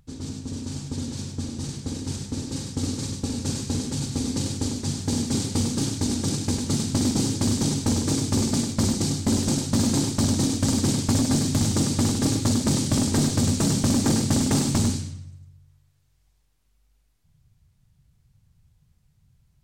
drum fragments music composition toolbox
toolbox, fragments, drum, composition, music